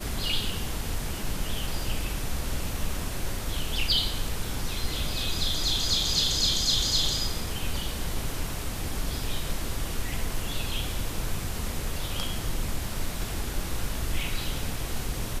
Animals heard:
Ovenbird, Red-eyed Vireo